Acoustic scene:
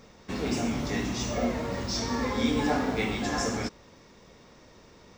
cafe